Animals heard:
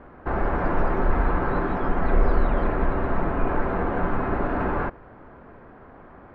Rufous-collared Sparrow